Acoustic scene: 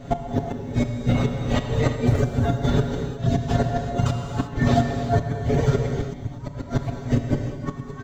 bus